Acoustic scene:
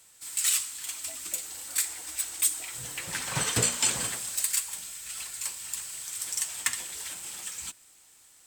kitchen